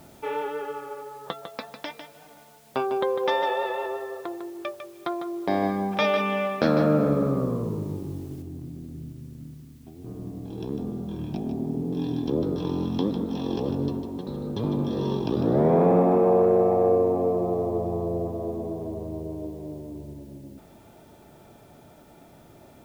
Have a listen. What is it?
Clean type of heavy reverb sound. The notes start off fast and almost surf rock like then in the middle just a bunch of random bendy/vibrato/tremolo noise which would probably work for some background noise. Chop this one up to your hearts desire.